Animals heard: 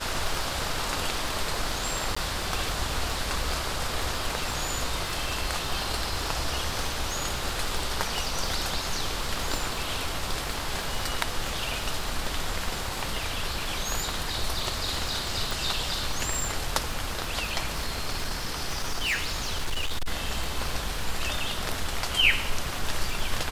Black-throated Blue Warbler, Cedar Waxwing, Chestnut-sided Warbler, Ovenbird, Red-eyed Vireo, Veery, Wood Thrush